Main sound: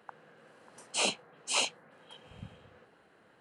sniff